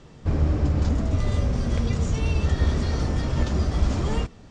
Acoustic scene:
bus